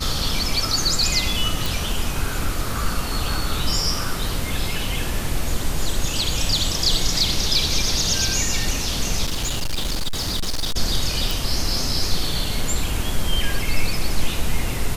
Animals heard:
American Crow, American Robin, Black-and-white Warbler, Black-throated Blue Warbler, Black-throated Green Warbler, Chestnut-sided Warbler, Mourning Warbler, Ovenbird, Rose-breasted Grosbeak, Wood Thrush